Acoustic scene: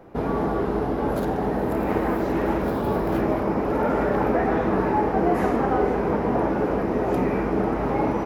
crowded indoor